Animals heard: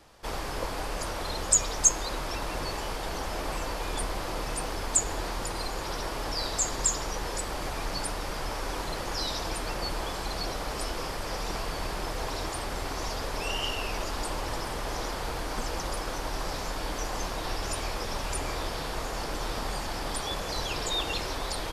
Rufous-breasted Wren, Rufous-capped Warbler, Yellow-bellied Elaenia